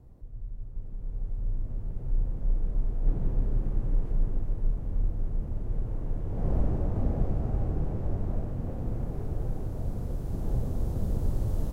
Custom ambiance sound. Made in Audacity
cloudy, whispy, blow, space, eerie, aftermath, suspence, rainy, ghost, somber, town, ambiance, shuttle, wind